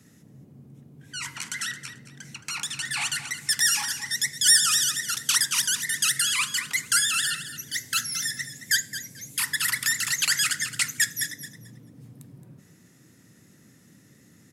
Marker on a whiteboard
marker, white-board, squeaking, office